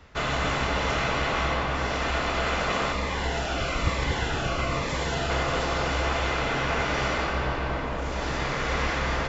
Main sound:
fan